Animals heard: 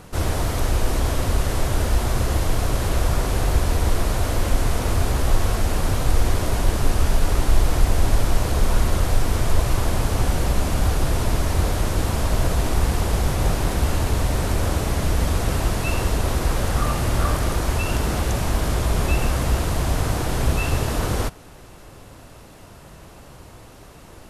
Common Raven